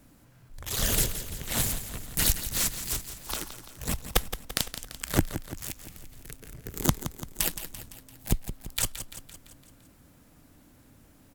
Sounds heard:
tearing